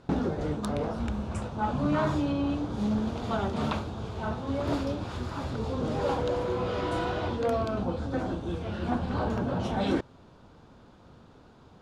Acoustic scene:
crowded indoor